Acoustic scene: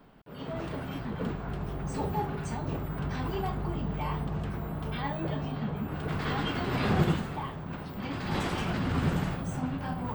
bus